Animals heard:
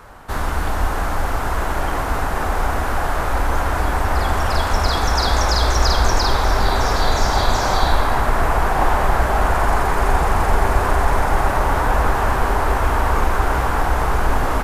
Ovenbird, Red Squirrel